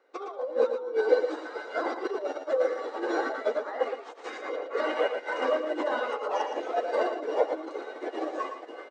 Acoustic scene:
residential area